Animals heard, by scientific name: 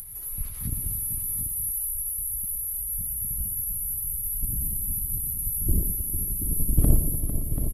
Tibicinoides minuta